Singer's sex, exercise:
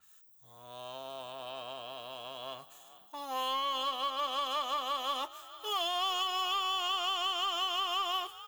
male, long tones